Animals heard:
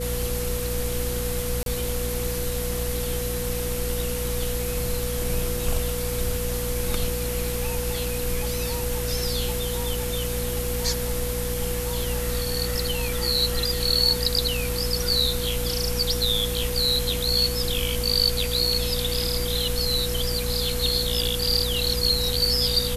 Chinese Hwamei, Erckel's Francolin, Eurasian Skylark, Hawaii Amakihi